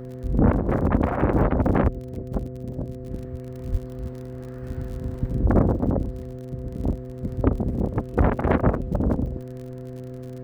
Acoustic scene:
residential area